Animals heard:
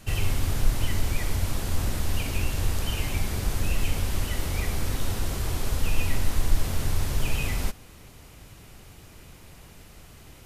American Robin